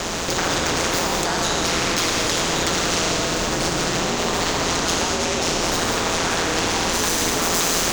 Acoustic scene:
crowded indoor